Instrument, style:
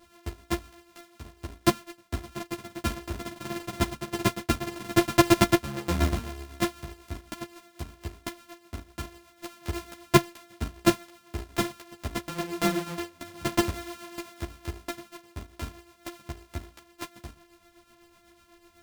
drum kit, latin